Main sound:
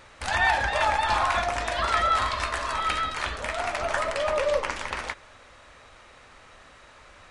clapping